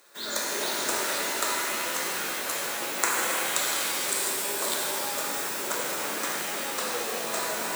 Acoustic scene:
park